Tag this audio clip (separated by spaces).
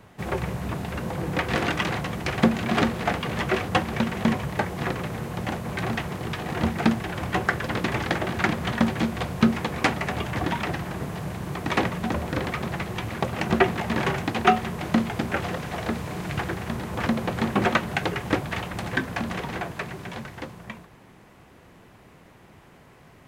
persistent rain rhythm skylight window